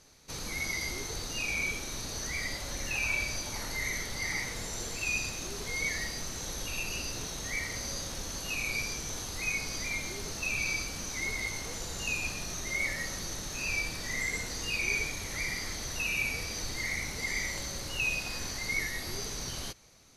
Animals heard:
Amazonian Motmot, Black-billed Thrush, Blue-gray Saltator, unidentified bird